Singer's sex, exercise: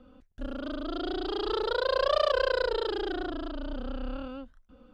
female, scales